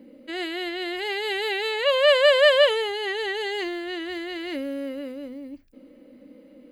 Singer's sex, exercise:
female, arpeggios